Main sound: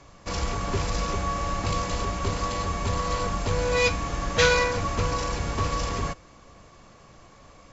slide rail